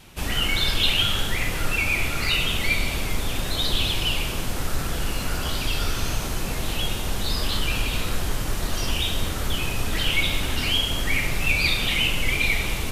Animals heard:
American Crow, Black-throated Blue Warbler, Red-eyed Vireo, Rose-breasted Grosbeak